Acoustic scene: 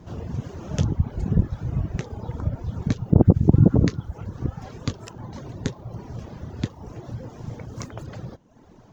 park